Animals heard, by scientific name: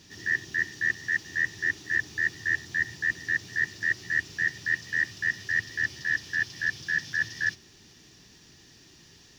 Neocurtilla hexadactyla